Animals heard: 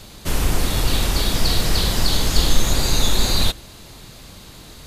Black-and-white Warbler, Ovenbird, Red-eyed Vireo, Veery